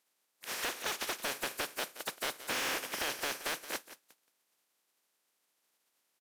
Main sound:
laughter